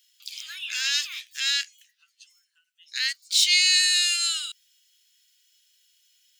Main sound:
sneeze